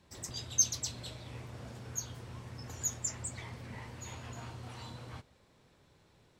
saz tamarin02
Golden-headed Lion Tamarins chirping, a few birds in background.
amazon, dove, grackle, jungle, macaw, monkey, parrot, rainforest, tamarin, tropical, zoo